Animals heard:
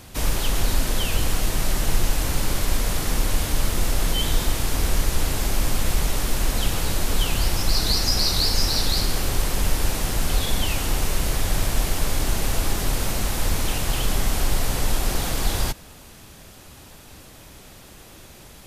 Blue-headed Vireo, Common Yellowthroat, Ovenbird